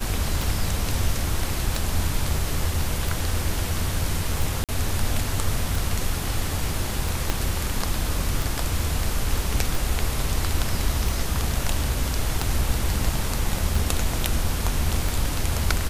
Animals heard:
Black-throated Blue Warbler